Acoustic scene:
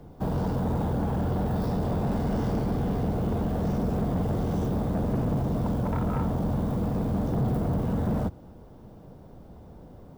car